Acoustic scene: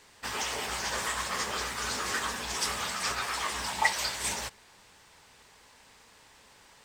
restroom